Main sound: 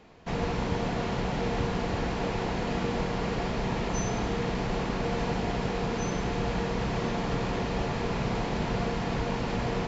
fan